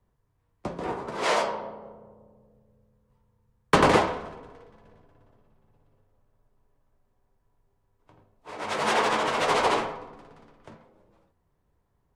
contact mic on metal shelf
contact-mic, industrial, metal, scrape